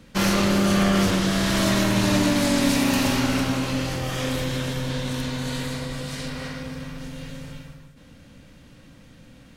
A group of snowmobiles pass on a trail approximately 100 feet away.